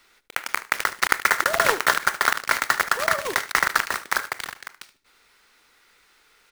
Applause Clapping
A crowd is applauding.